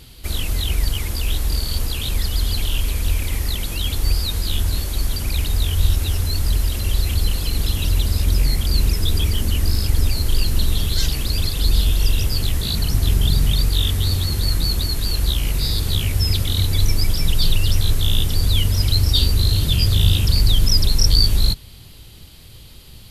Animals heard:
Eurasian Skylark, Hawaii Amakihi